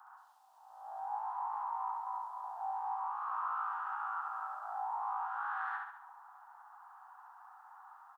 bass swell long 01 16bitmono 154bpm
This is a sample of me playing my 1976 Fender Jazz bass through a bunch of analog pedals.